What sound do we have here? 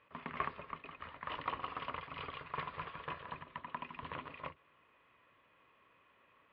Hitting Stairs Suitcase 02
long version of dragging the suitcase. Can be used for animation, movie or anything related to suitcases or dragging stuff.
Thank you for the effort.
metal, hit, hitting, case, stair, dragging, metallic, effect, stairs, drag, suitcase